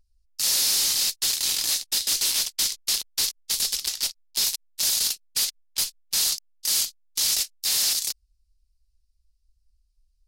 Electricity Energy 1
[Warning: LOUD SOUND! Lower the volume if too loud!]
Need some powerful burst of energy that zaps out of control? This electrifying sound effect can shock all senses of audible for any media scenarios!
(Recorded with Zoom H1, Mixed in Cakewalk by Bandlab)
Electric, Zap